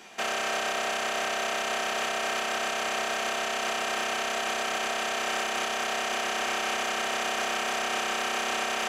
Portable Compressor
A stereo field-recording of a portable 12V compressor pumping air into a tire. Rode NT4 > FEL battery pre-amp > Zoom H2 line in.